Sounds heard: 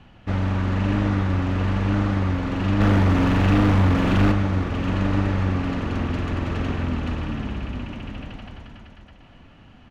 engine